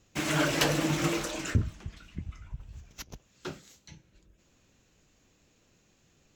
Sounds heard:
light switch, toilet flushing